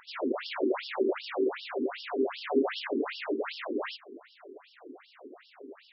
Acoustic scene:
bus